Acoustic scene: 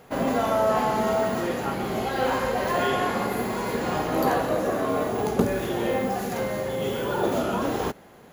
cafe